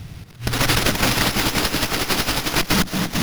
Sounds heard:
writing, domestic sounds and home sounds